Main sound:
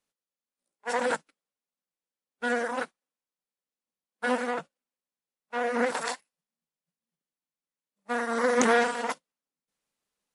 insect buzz